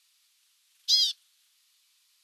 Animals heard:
Hawaii Amakihi